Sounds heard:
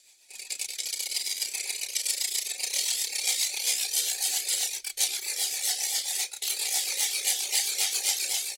ratchet and pawl, mechanisms